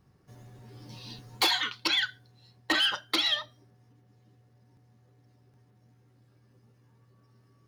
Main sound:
cough